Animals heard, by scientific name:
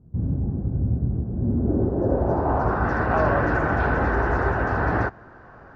Magicicada septendecula